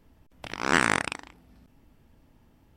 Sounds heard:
fart